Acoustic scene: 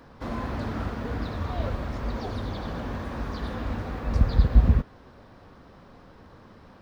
street